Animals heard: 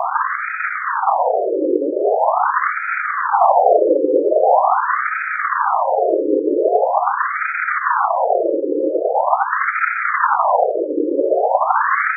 American Goldfinch, Gray Catbird